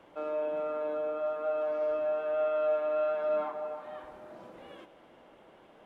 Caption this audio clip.
Mosque Call for Prayer
A recording of a prayer I have done in Sabra Palestenian camp area in Lebanon using a Zoom H4N. Quiet and clear Mosque call with soft background neighberhood with kids and market sounds.
Please use with respect to this religion and any other.
kids, background, city, call-to-prayer, prayer, pray, Palestenian, religion, Camp, Akbar, ambience, Sabra, Lebanon, Mosque, Islam, ambiance, Beirut, Muslim, muezzin, market, Allah, neighbourhood